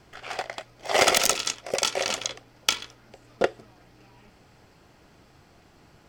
Metal compression fittings poured out of a plastic container onto a wooden table